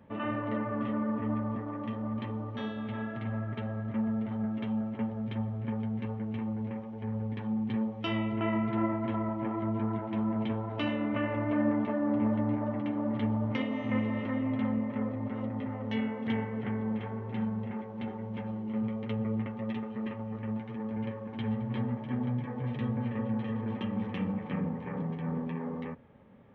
This is qiuet, ambience electroguitar melody, where i played minor meditative motive in clean tone whith using delay (Electro-Harmonix memory toy), reverberation (Electro-Harmonix holy grail plus) and Chorus (Vintage Chorus from Crab Guitar Effect) guitar pedals. Record in Cubase, through "presonus inspire 1394". Melodic.
Ambience, ambient, Chords, chorus, delay, echo, effect, electric-guitar, experimental, guitar, meditative, melodic, minor, motive, music, qiuet, reverb, reverberation, song, sound